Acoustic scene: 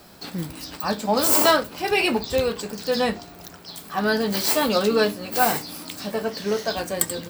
restaurant